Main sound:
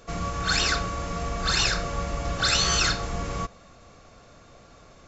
slide rail